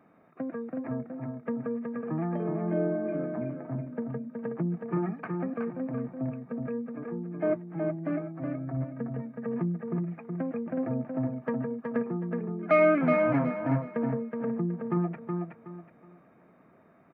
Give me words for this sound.
Funky Soul Acid Guitar 3 - 96bpm
96bpm, ambient, cool, fender, funky, groovy, guitar, improvised, lofi, loop, oldtape, quantized, soul, vintage